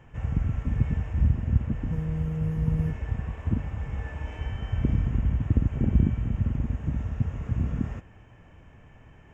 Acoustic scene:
residential area